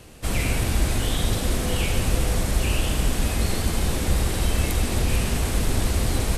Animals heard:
Scarlet Tanager, Wood Thrush